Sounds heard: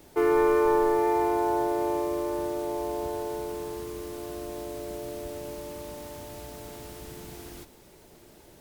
piano, keyboard (musical), musical instrument, music